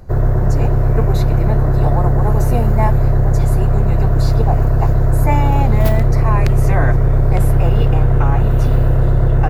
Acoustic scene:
car